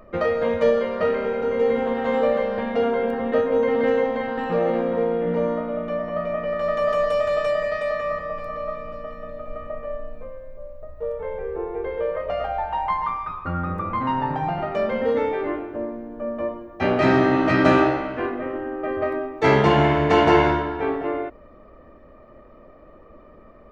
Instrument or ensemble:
solo piano